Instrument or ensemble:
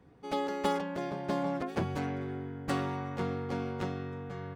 acoustic guitar